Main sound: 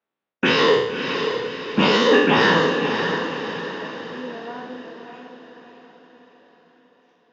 cough